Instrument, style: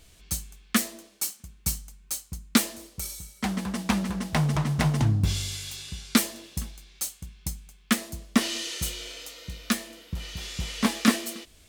drum kit, hiphop